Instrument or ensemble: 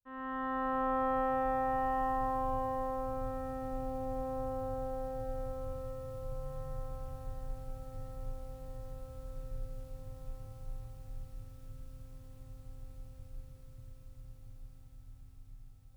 grand piano